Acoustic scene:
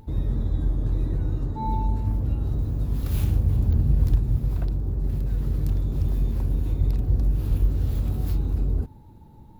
car